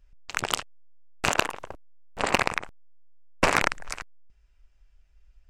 crack bones
bones, crack, sfx